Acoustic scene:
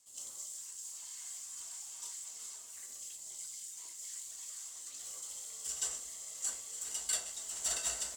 kitchen